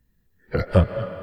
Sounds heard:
laughter, human voice